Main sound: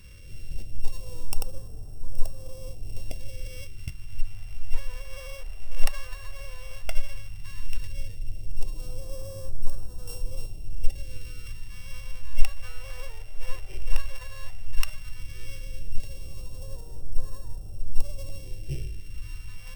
mosquito